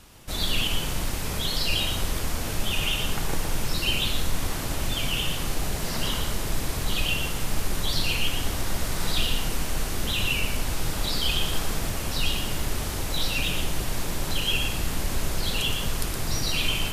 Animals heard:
Red-eyed Vireo